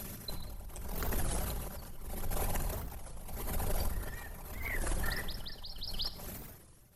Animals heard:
Erckel's Francolin, Hawaii Amakihi